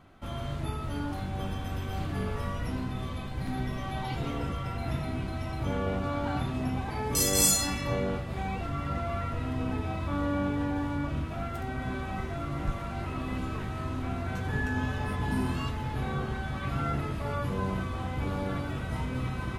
Recording of the carousel at the National Mall in DC.
carousel, merry-go-round, park, ride